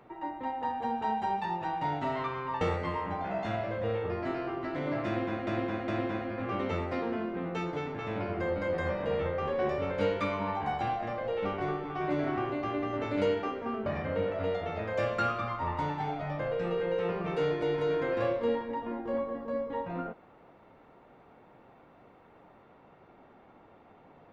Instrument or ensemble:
solo piano